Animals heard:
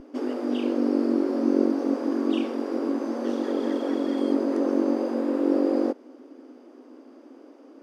Boat-billed Flycatcher